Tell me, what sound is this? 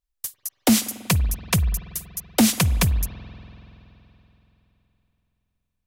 Just some dubstep drums. Made in FL Studio 12. Samples from Vengeance Dubstep 2 with some compression.
dubstep, drums, beat, 140bpm